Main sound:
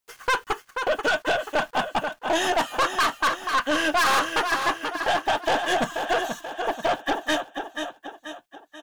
laughter